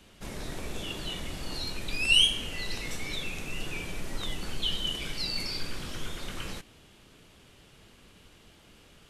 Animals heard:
Apapane, Iiwi